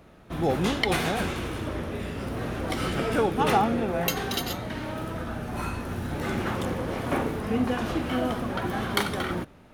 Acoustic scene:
crowded indoor